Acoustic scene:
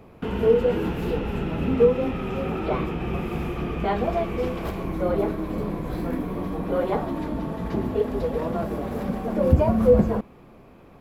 subway